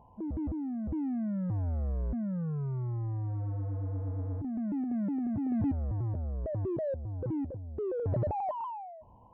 MOV. so BAIX
electronic bass computer Logic